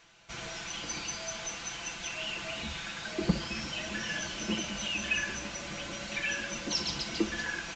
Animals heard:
Speckled Mousebird